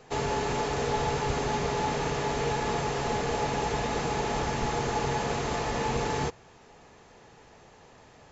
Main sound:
fan